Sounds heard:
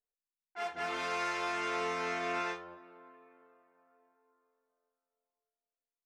brass instrument, musical instrument, music